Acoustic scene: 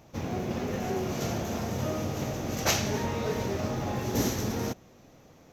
crowded indoor